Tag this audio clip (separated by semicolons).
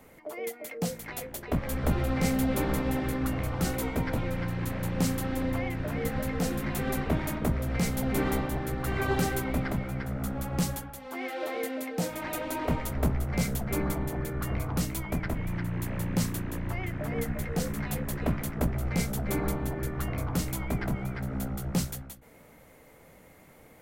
beats; hiphop; looppacks